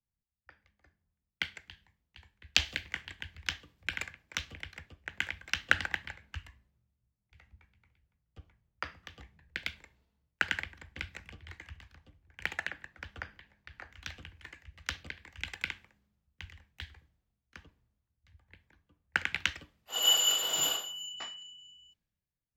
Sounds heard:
bell ringing, keyboard typing